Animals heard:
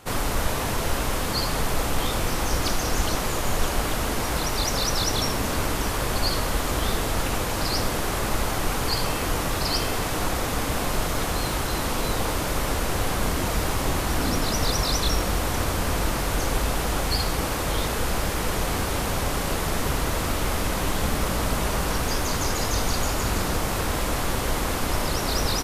Dusky Flycatcher, MacGillivray's Warbler, Mountain Chickadee, Wilson's Warbler